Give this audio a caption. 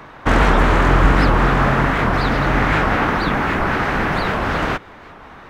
Traffic in the morning in Berlin. Prenzlauer Promenade
town, urban